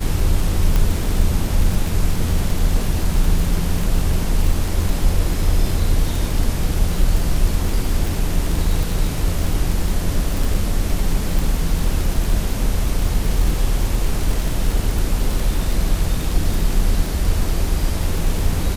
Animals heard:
Black-throated Green Warbler, Winter Wren